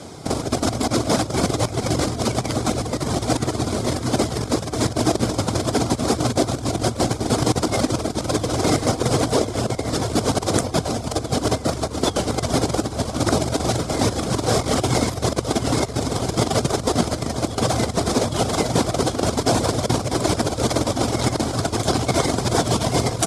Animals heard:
Northern Cardinal